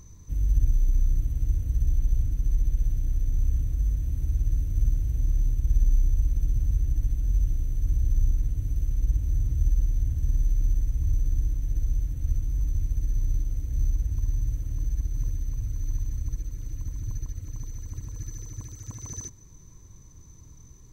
Deep Bass Drone
A low, rumbling bass sound with a short little "gurgle" at the end. A creepy sound for scary conditions. Made by low-passing a unisoned saw + subtle FX.